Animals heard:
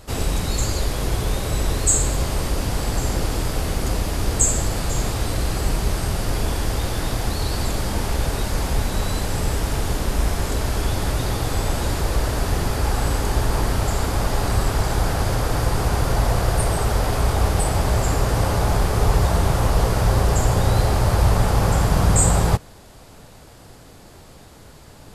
unidentified bird